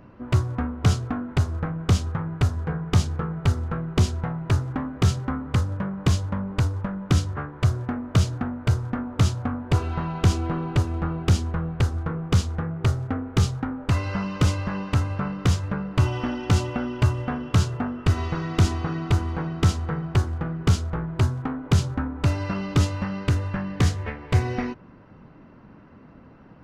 Invisible world - Base track (electro pop).
Synth:Ableton live,Massive,Kontakt.
pop, original, backtrack, music, track, kick, electronic, club, synth, sound, techno, trance, electro, dance, ambient, loop, hat, Base